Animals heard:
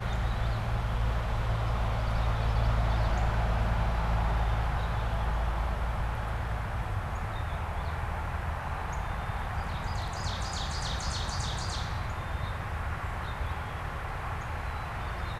Black-capped Chickadee, Common Yellowthroat, Northern Cardinal, Ovenbird, Purple Finch